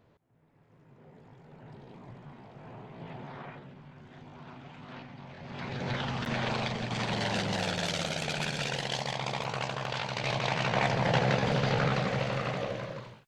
Low Airplane Fly By
A real FW-190 performing a low-altitude flyby next to the camera. Recorded at Flying Legends Airshow, edited in Audacity for removal of background noise.